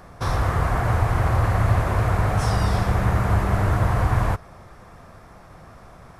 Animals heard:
Gray Catbird